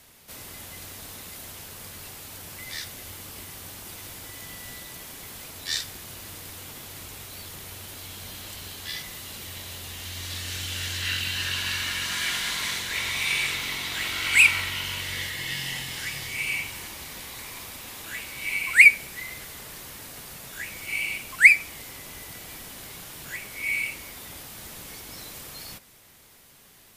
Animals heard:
Ring-necked Dove, Slate-colored Boubou